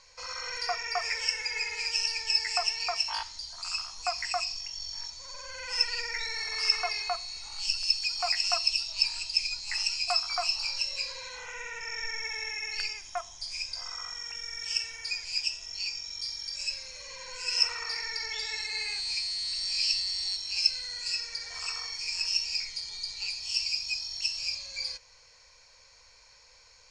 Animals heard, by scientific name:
Dendropsophus minutus, Dendropsophus nanus, Elachistocleis matogrosso, Phyllomedusa sauvagii, Physalaemus albonotatus, Physalaemus nattereri, Pithecopus azureus, Scinax fuscovarius